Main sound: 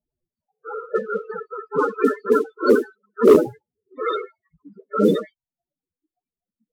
sniff